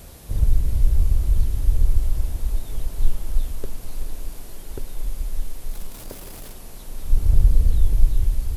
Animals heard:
Eurasian Skylark